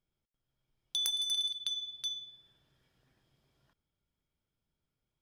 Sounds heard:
glass, bell